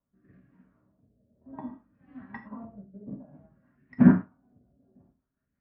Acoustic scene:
crowded indoor